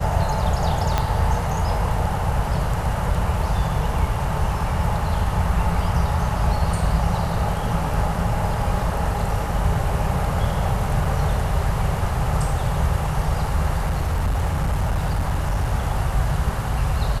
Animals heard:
Gray Catbird, Ovenbird, unidentified bird